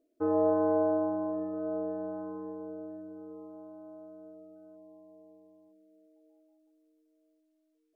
Synthesis of a bell.